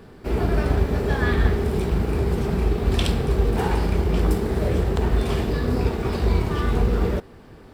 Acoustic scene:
residential area